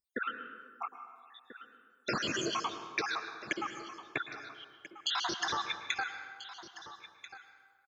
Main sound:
cough